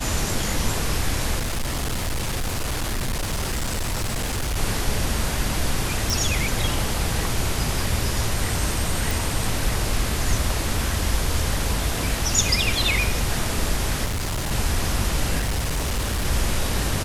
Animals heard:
Buff-throated Saltator